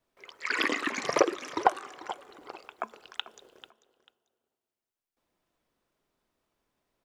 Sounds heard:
water